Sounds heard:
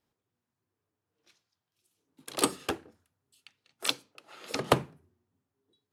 coffee machine